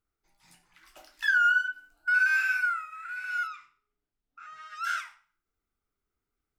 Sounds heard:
screech, crying and sobbing, human voice